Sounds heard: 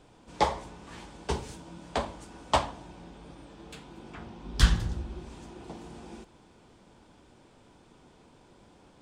door open close, footsteps